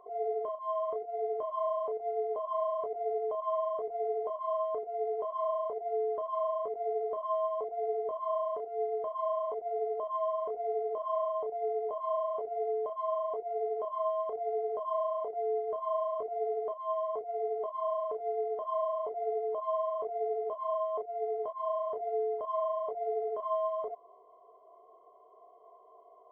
Synth emulated emergency car siren.
ambulance, simulated, emergency, synthesized, siren, alarm